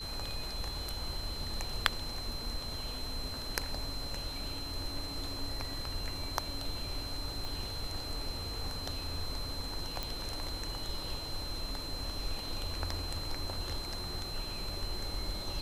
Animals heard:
Hermit Thrush, Ovenbird, Red-eyed Vireo